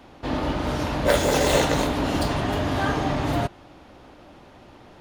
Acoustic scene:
restaurant